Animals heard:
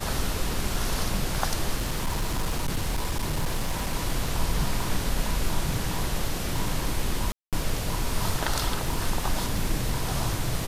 Yellow-bellied Sapsucker